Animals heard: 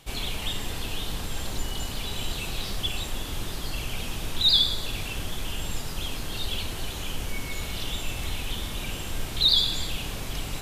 Blue-headed Vireo, Hermit Thrush, Ovenbird, Red-eyed Vireo, Unknown